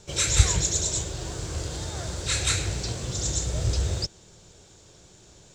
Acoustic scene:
park